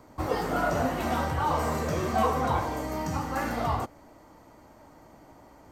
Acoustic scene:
crowded indoor